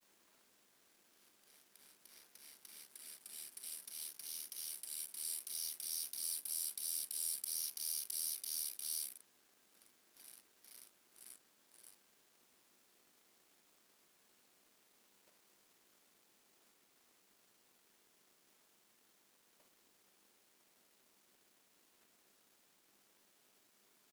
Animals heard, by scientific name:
Chorthippus mollis